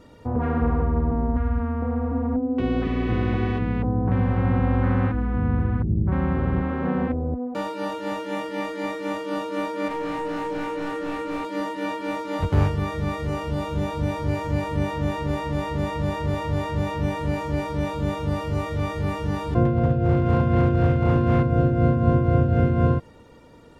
Prophet '08 Morphagene reel
A selection of custom made pads from my Prophet '08, spliced into a reel for the wonderful Make Noise Soundhack Morphagene.